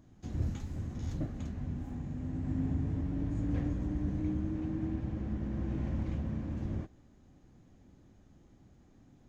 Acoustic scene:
bus